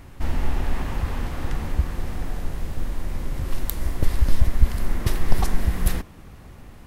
Men shoes - walking
foley, foot, step, walk